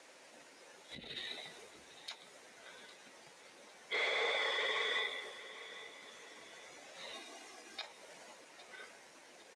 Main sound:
sigh